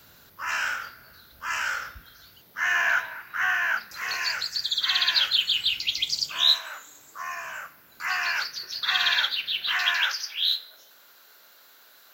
Cawing crows and other birds. Recorded with mobile phone.
cawing, nature, crows, birdsong, caw, raven, birds, crow